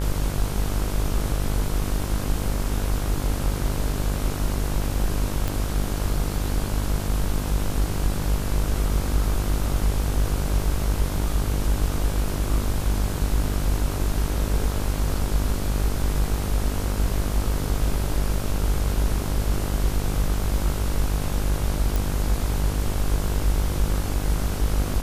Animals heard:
American Crow